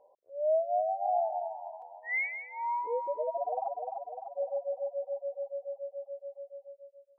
Space sound like from 1980s American cartoons. Use Audacity: chirps, tones with tremelo and sliding time scale/pitch shift
galaxy, space, cartoon